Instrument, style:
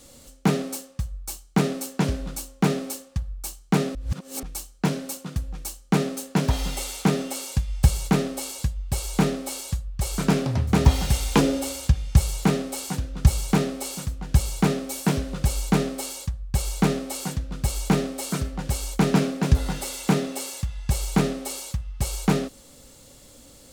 drum kit, jazz